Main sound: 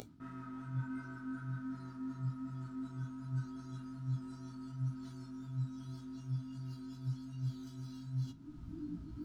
hiccup